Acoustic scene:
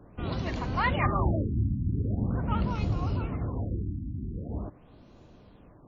residential area